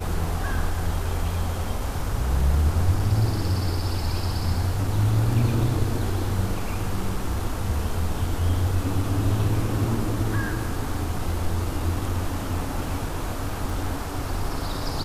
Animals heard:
American Crow, Ovenbird, Pine Warbler